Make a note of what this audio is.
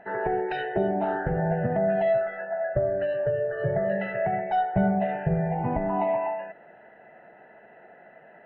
Piano Ambiance 7
beep, Sample, dance, bop, electronica, sound, music, beat, track, loops, loop, song, Manipulated, created